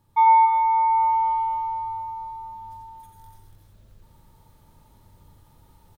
A large Belgian Beer goblet favoured for gin and tonic chez moi. Recorded in mono with an AKG 414, Fredenstein mic amp, RME Fireface interface into Pro Tools
alcohol, aperitif, cheers, gin-and-tonic, glass